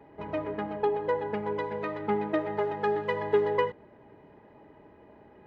Dramatic Uprising Pulse Ambience
Here is a super intense uprising pulsing ambience sound effect. Can be used for a wide variety of scenes for a piercingly intense atmosphere.
intense, atmosphere, terrifying, film, uprising, action, suspense, suspence, rise, ambience, sinister, up, drama, creepy, pulse, wild, growl, music, ambiance, dramatic, rising, horror, pulsing, thrill